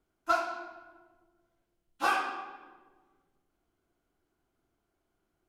Male Yell Ha
Male yelling in a reverberant hall.
Recorded with:
Zoom H4n
yell, short